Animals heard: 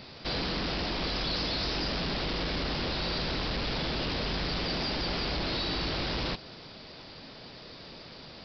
Hermit Thrush, Magnolia Warbler, Yellow-rumped Warbler